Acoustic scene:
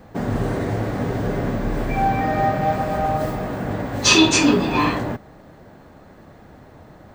elevator